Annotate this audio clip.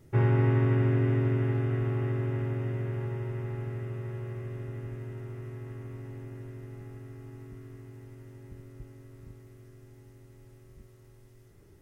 Another tasty piano ending. Played on a Yamaha Clavinova. Please download and enjoy.